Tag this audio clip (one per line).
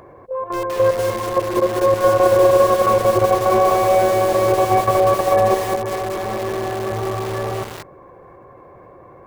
terror
spooky
horror
thrill
sound
dark
violin
ambient
sinister
creepy
strange
scary
weird